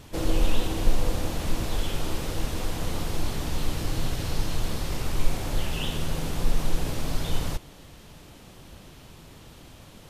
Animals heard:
Ovenbird, Red-eyed Vireo